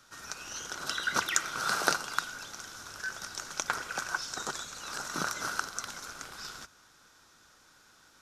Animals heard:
Iiwi, Omao